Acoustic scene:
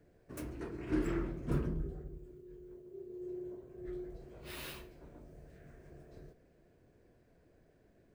elevator